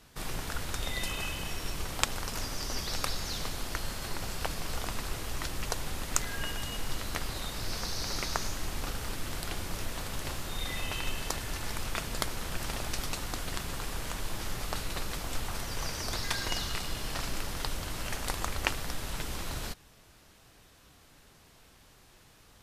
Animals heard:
Black-throated Blue Warbler, Chestnut-sided Warbler, Wood Thrush